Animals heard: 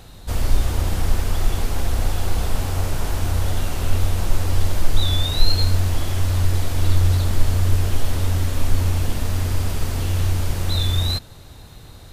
Blue-headed Vireo, Eastern Wood pewee, Ovenbird, Red Crossbill